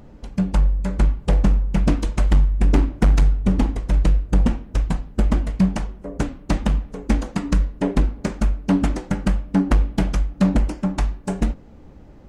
Djembe Improvs Jan 2019
A djembe played by myself improvisationally. Sound has been modified by myself.